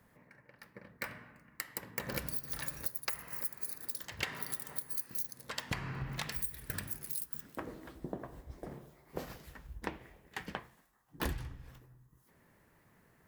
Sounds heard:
door open close, footsteps, keychain